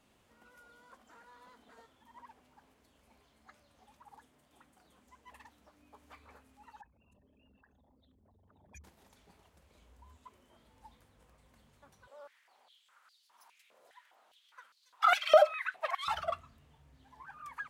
Turkeys, loud excited Shouting x3, otherwise quiet or normal, some Steps on Straw, distant Birds, Cuba, rural Area, distant Radio Music